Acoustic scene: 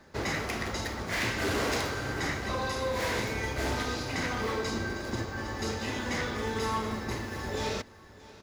cafe